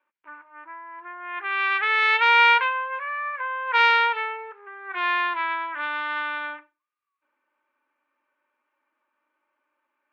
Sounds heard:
trumpet, brass instrument, musical instrument, music